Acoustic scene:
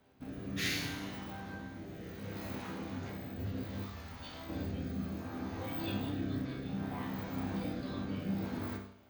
bus